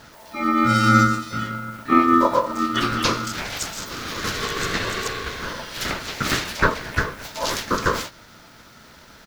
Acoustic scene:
elevator